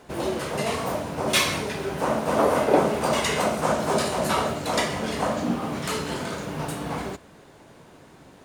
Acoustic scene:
restaurant